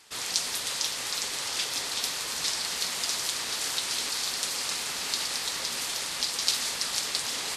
memorial rain117
Memorial Day weekend rain and thunderstorm recordings made with DS-40 and edited in Wavosaur. Rain from my front doorstep is suddenly interupted by a fairly close strike at aroun 1:16... turn your speakers down... I warned you.